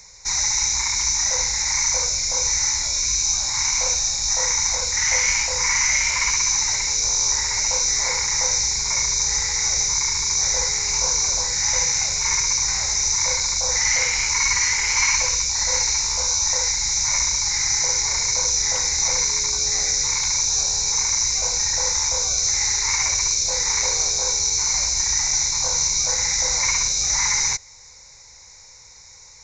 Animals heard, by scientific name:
Boana albopunctata, Boana lundii, Physalaemus cuvieri